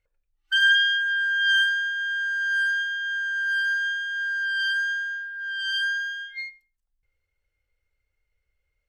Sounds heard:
wind instrument and woodwind instrument, musical instrument, music